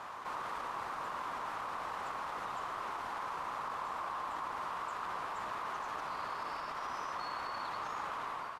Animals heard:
Black-throated Green Warbler